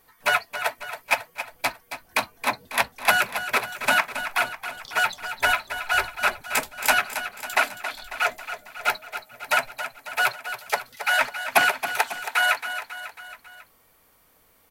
CD Seeking, faint mouse clicks
cd drive in USB disc drive (repackaged "hp DVDRAM GU90N" laptop drive) seeking around music but cut to just the seek noises, some mouse clicks may be heard but most of them have no clicks
recorded on Blue Yeti in omnidirectional mode and denoised in RX 8
cd, cdr, cd-rom, computer, disc, dvd, seek, whirr